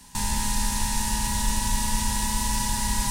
Mini Quadcopter Flying Loop